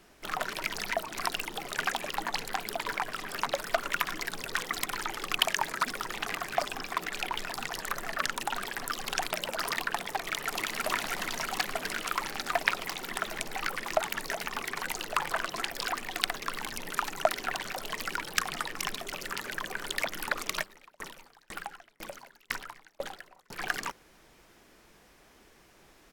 broken top creek 16
One in a series of small streams I recorded while backpacking for a few days around a volcano known as Broken Top in central Oregon. Each one has a somewhat unique character and came from small un-named streams or creeks, so the filename is simply organizational. There has been minimal editing, only some cuts to remove handling noise or wind. Recorded with an AT4021 mic into a modified Marantz PMD 661.
ambient, babbling, brook, creek, field-recording, gurgle, liquid, relaxing, river, splash, stream, trickle, water